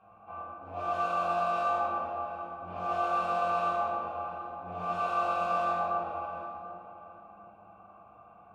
I´ve experimented a lil bit with the new halion 5 (an amazing sampler ;) ). I think this alarm sounds pretty nice. If you wanna use it for your work just notice me in the credits
Dimebag